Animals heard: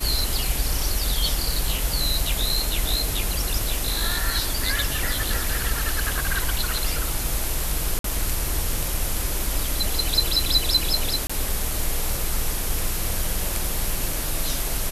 Erckel's Francolin, Eurasian Skylark, Hawaii Amakihi